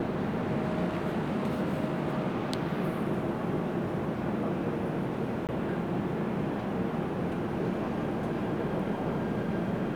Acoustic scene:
subway